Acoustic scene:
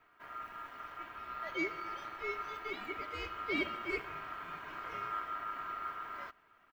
residential area